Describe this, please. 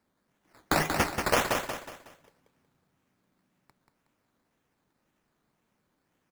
laptop drop1
Laptop dropping on cement and breaking.
laptop-drop, laptop-break, laptop-smash